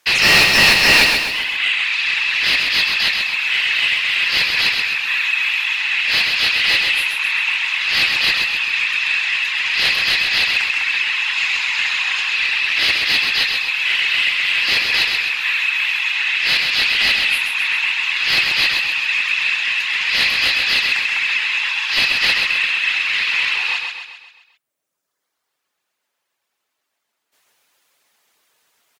Insects and frogs at night
Sounds of tree frogs and insects at midnight in a remote wooded area, recorded with a Sony HiMD MiniDisc recorder using a Rode NT-4 stereo mic with a Rycote windscreen.
ambience, cricket, field-recording, forest, insects, nature, night, summer, tree-frog, woods